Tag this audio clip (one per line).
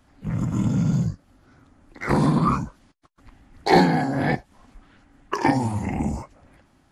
groan
ghoul
moan